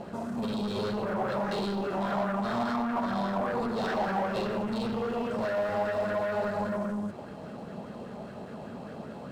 Thai Buddhist Monk Chant
field-recording of a Thai Buddhist prayer. Recorded on iPhone 6 and post-processed with Ozone 4. Contains male and female voices.